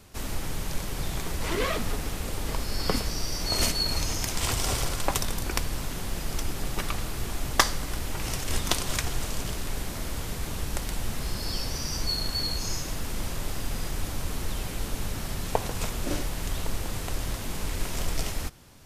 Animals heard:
Black-throated Green Warbler